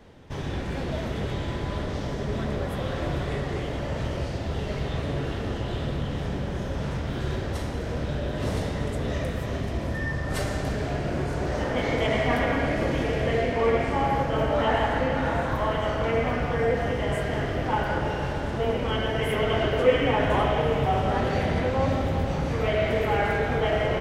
Ambient sounds recorded in the main waiting area of the Milwaukee Amtrak station, July 25 2009. Contains two announcements made over the PA system. Recorded using a Zoom H2.